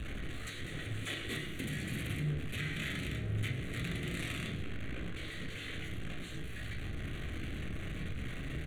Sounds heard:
packing tape and duct tape, domestic sounds and home sounds